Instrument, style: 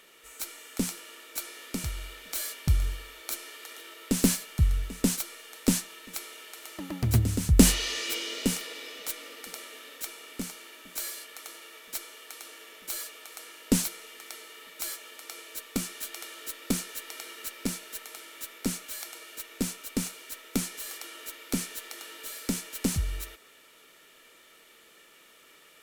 drum kit, jazz